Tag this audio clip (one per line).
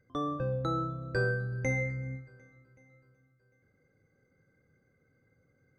effect
intros
bleep
clicks
intro